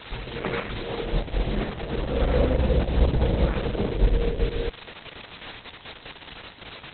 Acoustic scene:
elevator